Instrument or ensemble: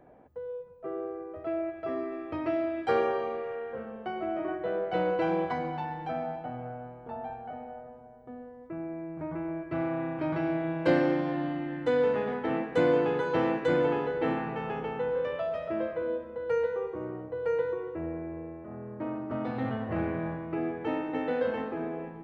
solo piano